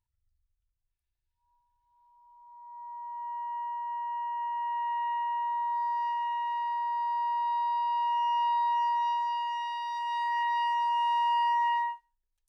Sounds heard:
wind instrument and woodwind instrument, musical instrument, music